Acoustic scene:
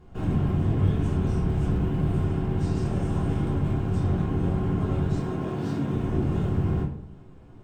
bus